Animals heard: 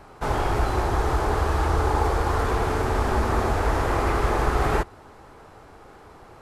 unidentified bird